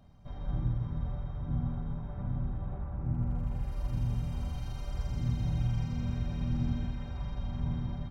Viral London Nights
Stretched and Affected Synths
atmospheric, cavernous, drone